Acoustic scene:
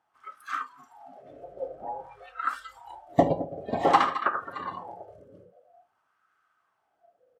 kitchen